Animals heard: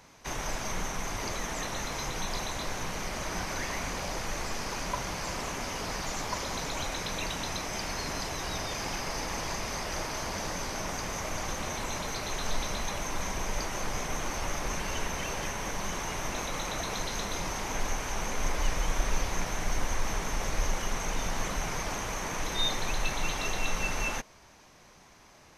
African Bare-eyed Thrush, Spectacled Weaver, Sulphur-breasted Bushshrike